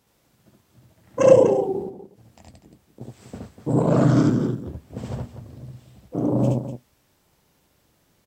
my friend's pupper making noises. Can probably be edited to make a monster growl or something.
small, growl, dog, puppy, creature, canine, dogs, barking, playful, cute, animal, monster, bark, growling, pet